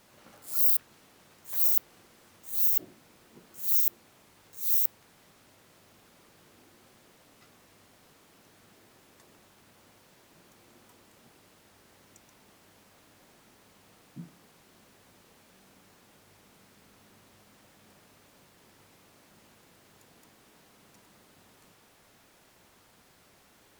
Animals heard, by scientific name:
Antaxius kraussii